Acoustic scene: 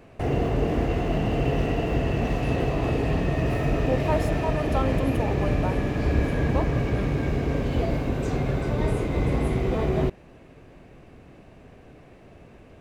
subway